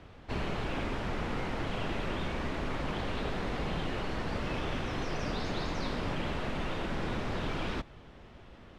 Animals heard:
Chestnut-sided Warbler, Eastern Wood pewee, Red-eyed Vireo